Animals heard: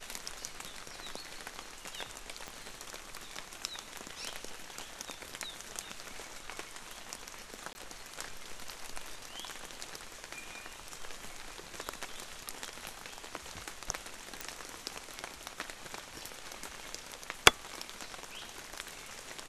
Iiwi